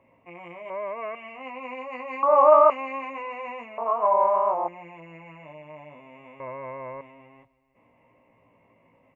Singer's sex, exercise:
male, scales